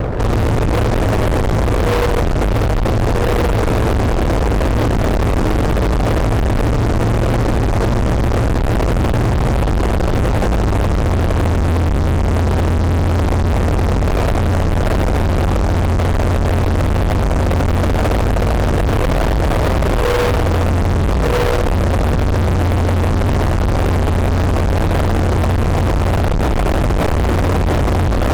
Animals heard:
Mourning Dove, unidentified bird